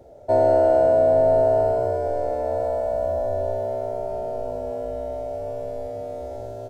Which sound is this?
Stretched Metal Rub 7
A time-stretched sample of a nickel shower grate resonating by being rubbed with a wet finger. Originally recorded with a Zoom H2 using the internal mics.
metal, time-stretched, processed, nickel, resonance